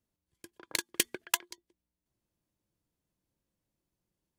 empty soda can squish 3
Empty soda can crunched slightly with hand.
Foley sound effect.
AKG condenser microphone M-Audio Delta AP